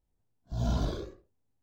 Deep Groan 1
Deep Groan Creature Monster
Creature, Deep, Groan, Monster